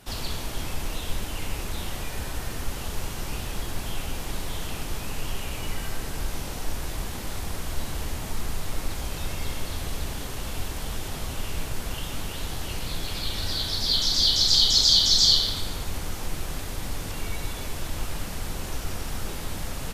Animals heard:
Ovenbird, Scarlet Tanager, Wood Thrush